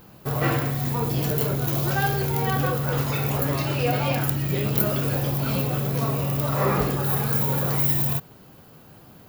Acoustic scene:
restaurant